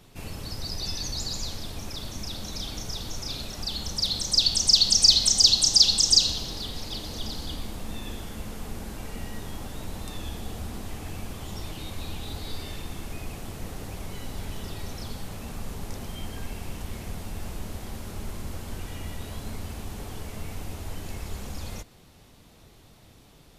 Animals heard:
Black-and-white Warbler, Black-capped Chickadee, Black-throated Blue Warbler, Blue Jay, Chestnut-sided Warbler, Eastern Wood pewee, Ovenbird, Wood Thrush